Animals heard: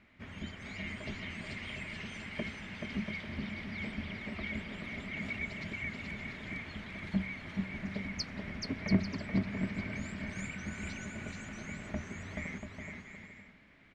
Red-cheeked Cordonbleu, White-bellied Go-away-bird